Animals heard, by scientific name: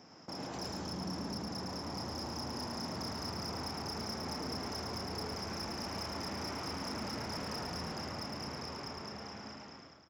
Gryllodes sigillatus